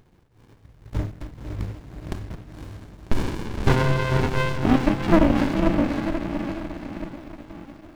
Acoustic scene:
elevator